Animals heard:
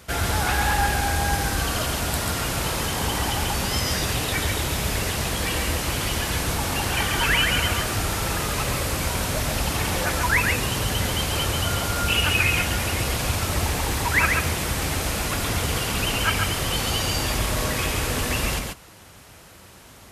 Slate-colored Boubou, White-bellied Go-away-bird